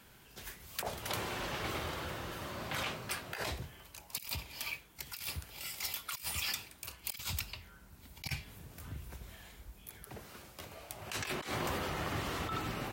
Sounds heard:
footsteps, light switch, phone ringing, wardrobe drawer open close